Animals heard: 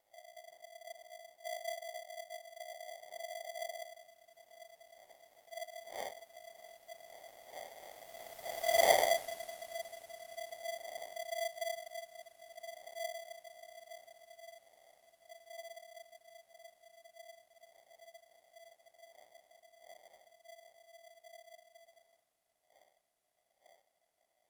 Gray-crowned Rosy-Finch, Rock Wren